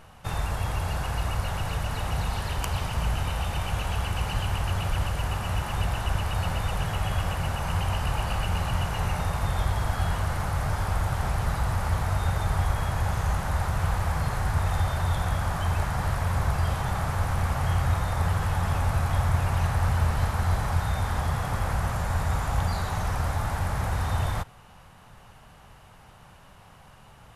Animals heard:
Black-capped Chickadee, Gray Catbird, Northern Flicker